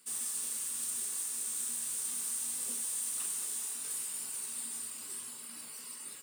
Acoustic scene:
restroom